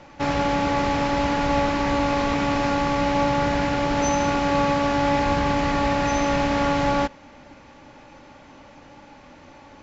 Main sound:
fan